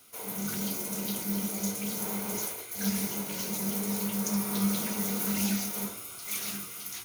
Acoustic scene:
restroom